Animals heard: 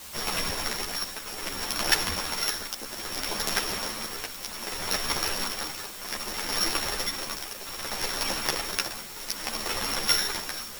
Hawaii Amakihi, Iiwi